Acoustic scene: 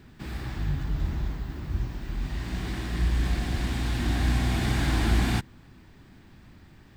residential area